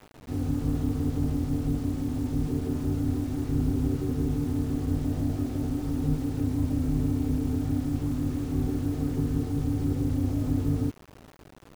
Seemless loop with brainwave synchronization to around 5 Hz (theta wave) for relaxation. Like the EngineRoomSteady sound but created with much higher tones. Despite their discordance, the overall effect can be soothing if kept at a low level.